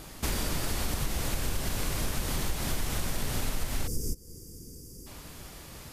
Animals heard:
Black-throated Green Warbler